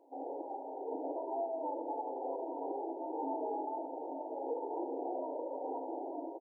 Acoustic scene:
crowded indoor